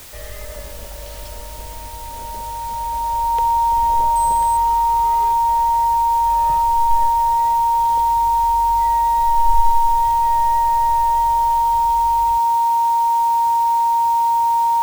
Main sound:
mosquito